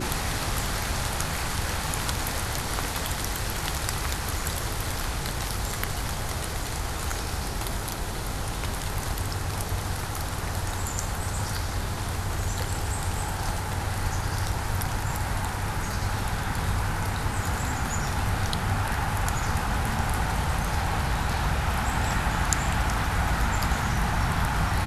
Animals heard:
Black-capped Chickadee